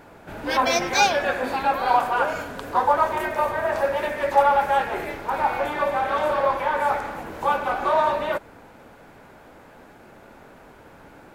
speech using a megaphone in a demonstration against upcoming modifications to Spanish immigration law to make it more restrictive. Some voices of passing people can also be heard. Recorded along Calle Tetuan (Seville, Spain) using Edirol R09 internal mics
city, drum, field-recording, marching, megaphone, parade, percussion, seville, slogans, spanish, vocal